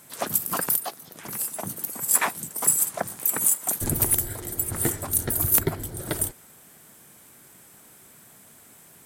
The Wild Wild West ( No music)
Wild west Simulation Your riding your horse you hear arguing in a bar you open the door they start shooting you go back out the door and run away ( without Music)